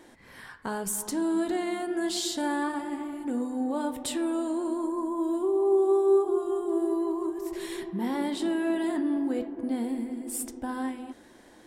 woman singing "I've stood in the shadow of truth"
Woman singing "I've stood in the shadow of truth, measured and witnessed by man".
Recorded using Ardour with the UA4FX interface and the the t.bone sct 2000 mic.
You are welcome to use them in any project (music, video, art, etc.).
Original file where clip was used:
female-vocal, woman-singing, science, singing